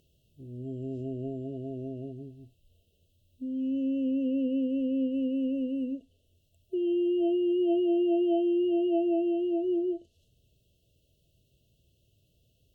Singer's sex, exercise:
male, long tones